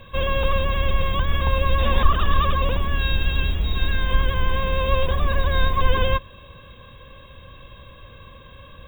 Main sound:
mosquito